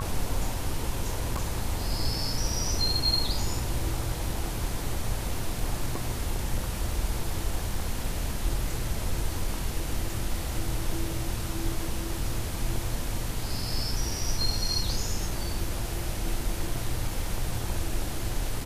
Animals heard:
Black-throated Green Warbler